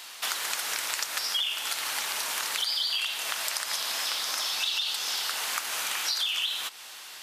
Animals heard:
Ovenbird, Red-eyed Vireo